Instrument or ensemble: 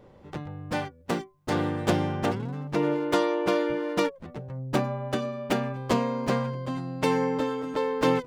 acoustic guitar